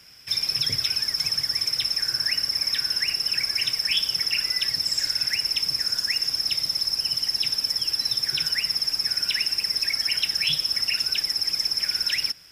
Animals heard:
Gray Wren-Warbler, Slate-colored Boubou